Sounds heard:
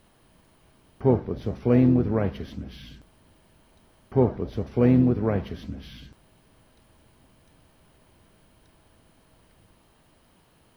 speech, human voice